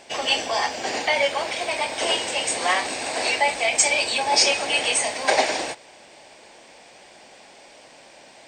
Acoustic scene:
subway